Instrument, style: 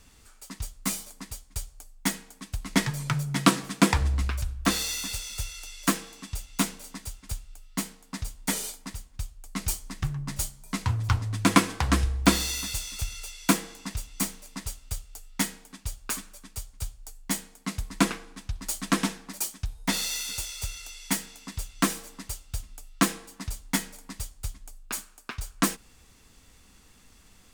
drum kit, middleeastern